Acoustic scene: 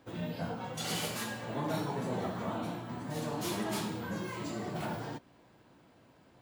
crowded indoor